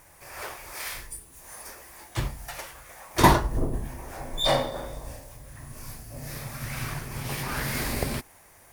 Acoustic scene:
elevator